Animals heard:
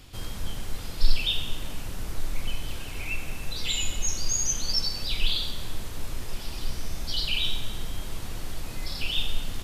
American Robin, Black-capped Chickadee, Black-throated Blue Warbler, Brown Creeper, Red-eyed Vireo